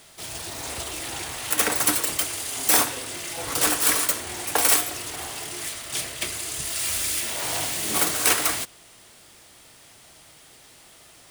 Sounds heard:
cutlery dishes, running water, vacuum cleaner